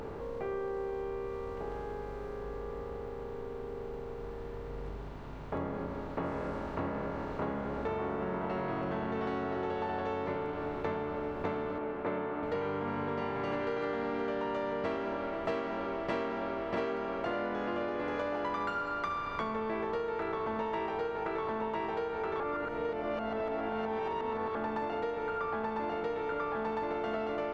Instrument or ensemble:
solo piano